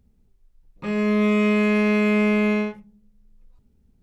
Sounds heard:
bowed string instrument, musical instrument, music